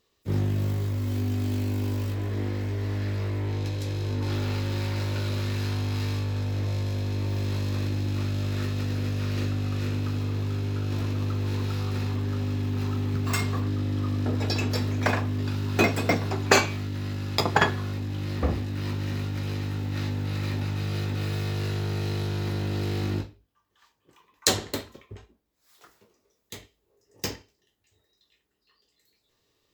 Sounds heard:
coffee machine, cutlery dishes